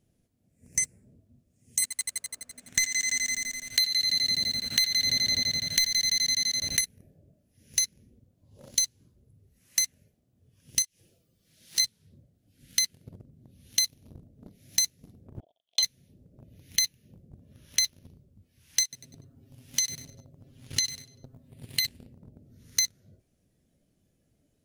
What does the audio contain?
Alarm2+NR
This version attempts to remove the recording noise from the iPod. My radio controlled projection alarm clock beeping loudly to wake you up! Starts off slow and then speeds up until I turn it off. Noise-reduced version also available.
alarm, alarm-clock, alert, beep, beeping, beeps, bleep, bleeping, bleeps, buzzer, clock, electronic, morning, wake, wake-up, warning